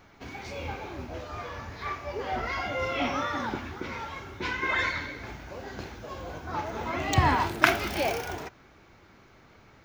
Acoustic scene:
park